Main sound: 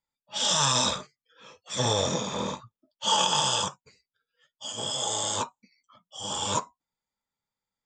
throat clearing